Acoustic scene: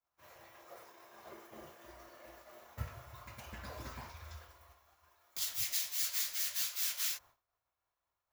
restroom